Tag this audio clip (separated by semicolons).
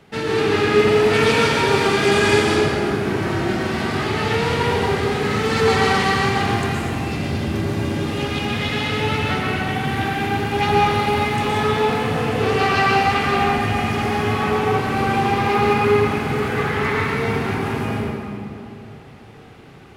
Atmosphere; Bikes; Drive; Field-Recording; Outdoors; Race; Racing; Sport